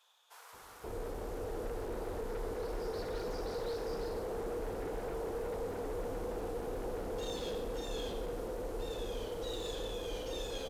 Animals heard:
Blue Jay, Common Yellowthroat